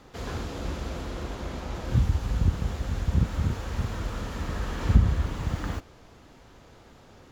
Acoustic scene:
street